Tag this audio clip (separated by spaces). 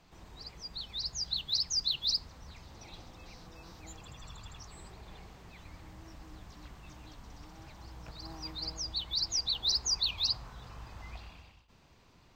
prairie nature field-recording common-yellowthroat